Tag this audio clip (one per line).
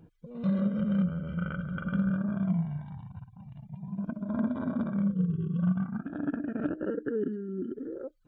Dragon
Pain
Scary